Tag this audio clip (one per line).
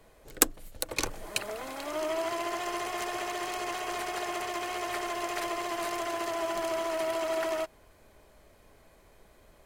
recorder
Foley
technology
eject
player
recording